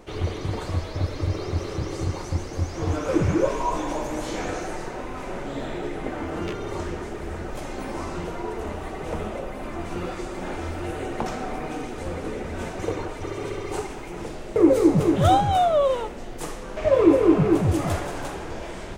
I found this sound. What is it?
Playing Ms. Pacman at the Musee Mecanique on Fisherman's Wharf in San Francisco.